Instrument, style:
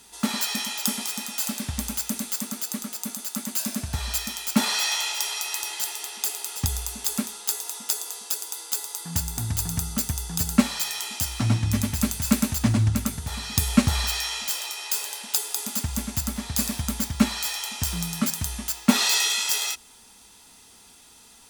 drum kit, jazz